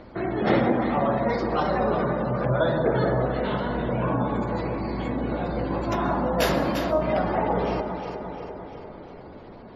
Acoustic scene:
cafe